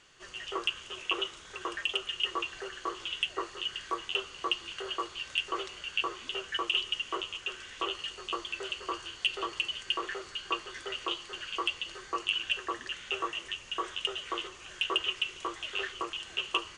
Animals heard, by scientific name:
Boana faber, Elachistocleis bicolor, Scinax perereca, Sphaenorhynchus surdus